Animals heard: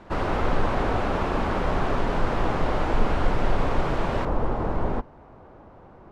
Golden-crowned Kinglet